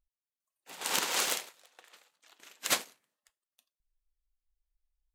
Sound of shoping in litle store. ( crackles....)
Panska, Shoping, Pansk, CZ, Czech